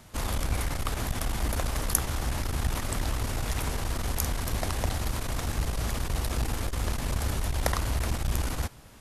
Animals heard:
Northern Cardinal